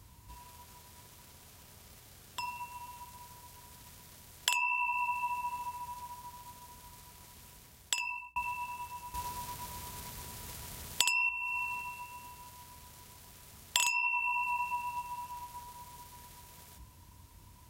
The clinking of two crystal wine glasses, initially filled with water. Recorded with a cheap Labtec LVA-8450 headset. Mono, unprocessed.